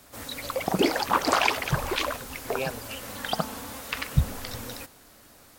AMB orillas del lago
Birds and wildlife next to a body of water in the chilean highlands near the bolivian border.
Rec: Tascam 70D
Mic: Sennheisser MKH-416
Post: some NR with RX3 Denoiser
Fauna aviar junto a un gran cuerpo de agua en el altiplano.
Grabado en una Tascam 70D con un Sennheiser MKH-416.
Un poco de reducción de ruido con RX3 Denoiser.
birds, altiplano